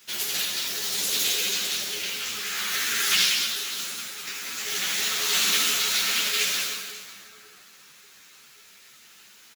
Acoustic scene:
restroom